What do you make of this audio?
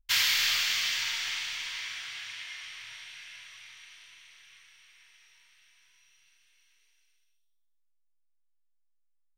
CymbalLong FromCoinsSplatReverbedPlusAboxCym
This was for a dare, not expected to be useful (see Dare-48 in the forums). The recorded sound here was a handful of coins -- carefully reverberated and enveloped. The mixed sound was a cymbal sound I created in Analog Box 2. A lot of editing was done in Cool Edit Pro. Recording was done with Zoom H4n.